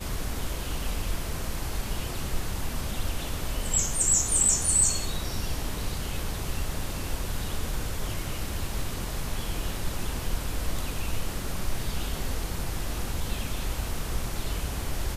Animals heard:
Black-throated Green Warbler, Blackburnian Warbler, Ovenbird, Red-eyed Vireo